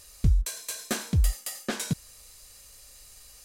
135beat-lS
It was created and exported with the Native Instruments Maschine and its Samples.
bpm, Maschine, beat, drumloop, 135, loop